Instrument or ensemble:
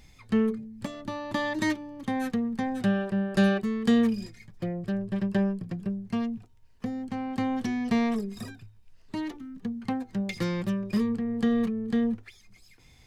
acoustic guitar